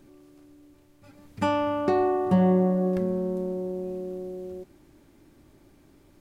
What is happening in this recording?
BCO - Guitar - 2021-06-04
Nylon string, acoustic guitar in open tuning.
acoustic, clean, C40, Yamaha, guitar, nylon